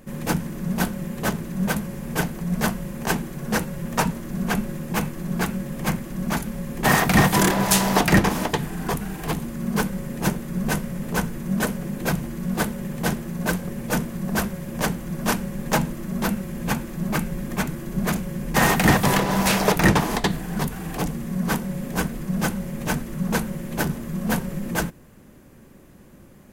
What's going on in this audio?
Inkjet printer: Print multiple pages.